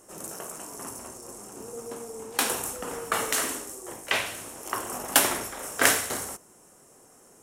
Two blind people are playing a showdown game - special table-tenis for the blind. The ball contains some bells so blind players can hear it. Stereo recording.
game, ball, bell, sport, showdown, table, tennis, blind, tenis